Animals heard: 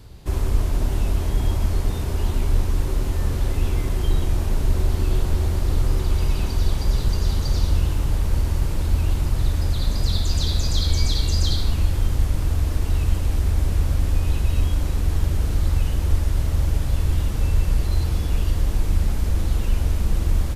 Hermit Thrush, Ovenbird, Red-eyed Vireo